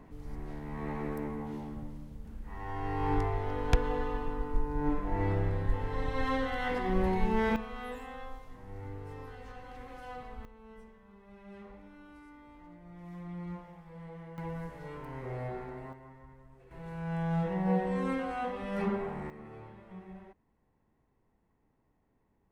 Ambience,Cello,Hall
A cello being played at a large venue
Beautiful, Cello, Large-Hall